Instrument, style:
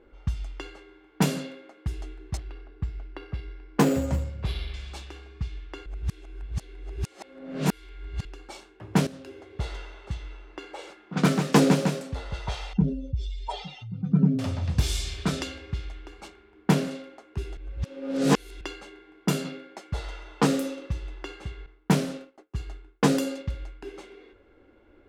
drum kit, rock